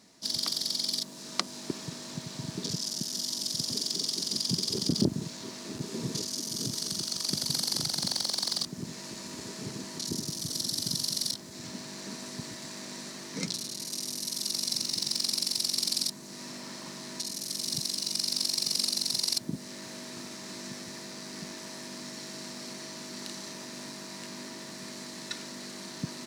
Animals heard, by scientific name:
Chorthippus biguttulus